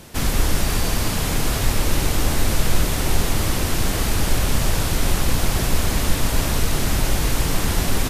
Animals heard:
Black-throated Green Warbler